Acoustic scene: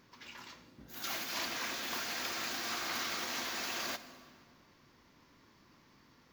kitchen